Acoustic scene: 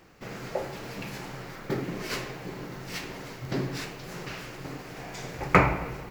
restroom